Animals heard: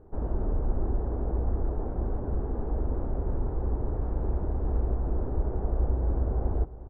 Red-eyed Vireo